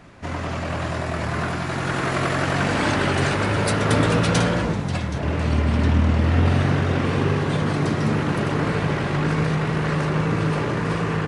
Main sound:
truck